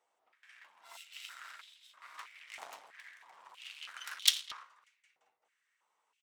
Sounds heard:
slam, door, domestic sounds and home sounds